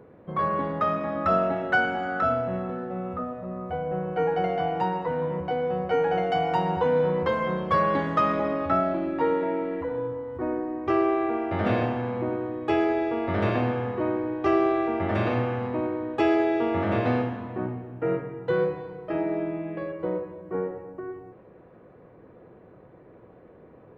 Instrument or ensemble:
solo piano